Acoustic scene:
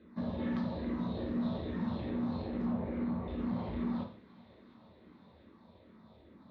residential area